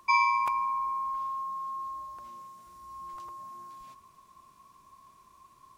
Small Brass Bell
An old brass mortar that belonged to my grandmother in Romania, hit with a metallic hammer.
bell, small, brass